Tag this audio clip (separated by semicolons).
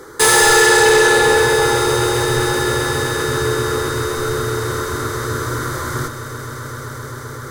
cymbal; drum; kit